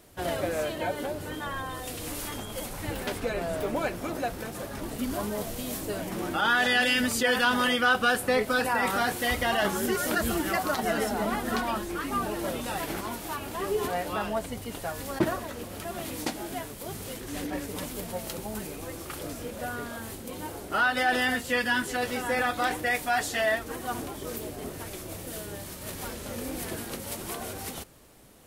A market place outside of Paris, voices of buyers,fruits and vegetable sellers, typical french atmosphere. Recorded with a zoom h2n.